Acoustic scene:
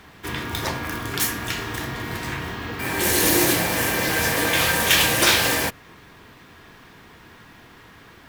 restroom